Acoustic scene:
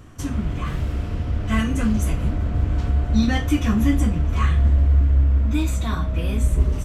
bus